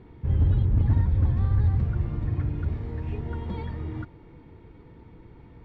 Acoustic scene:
car